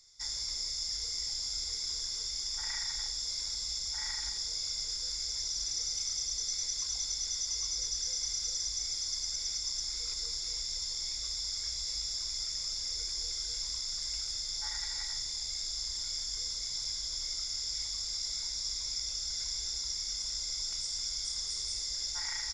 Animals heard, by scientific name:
Boana albopunctata